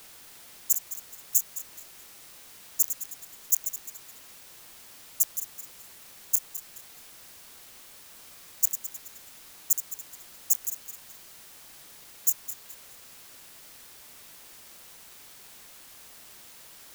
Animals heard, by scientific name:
Eupholidoptera schmidti